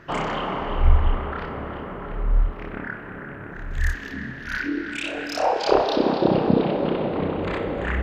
Bubbly Planet Soundscape
Didn't know what to name this, but it sounds like some sort of bubbly cave!
ambiance, ambience, ambient, atmo, atmos, atmosphere, atmospheric, background, background-sound, bubble, bubbles, FM, general-noise, sound-scape, soundscape